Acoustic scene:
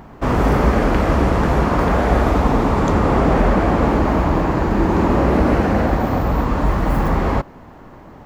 street